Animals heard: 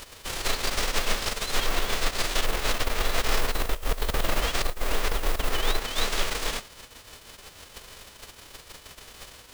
Eurasian Skylark